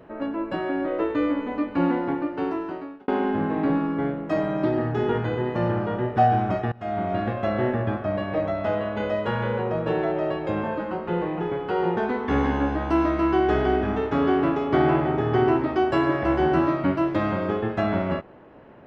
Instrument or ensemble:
solo piano